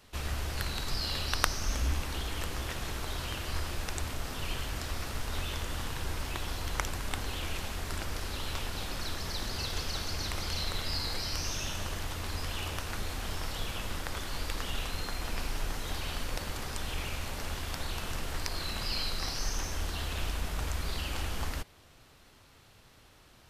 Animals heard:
Black-throated Blue Warbler, Eastern Wood pewee, Ovenbird, Red-eyed Vireo